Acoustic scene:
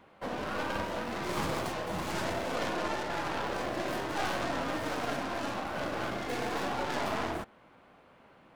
crowded indoor